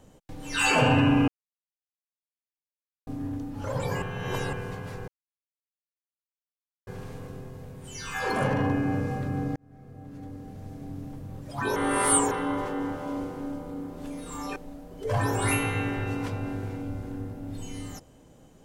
Symponium disc player played with a fingernail
Sweeping a fingernail along the metal comb of a 'symphonium' music box.
Shot handheld on a Sennheiser KE66 (so there is some clothing rustle).
– hello! You're under no obligation, but I'd love to hear where you've used it.
magic, magical, spell, sweeping, symphonium, transition, wand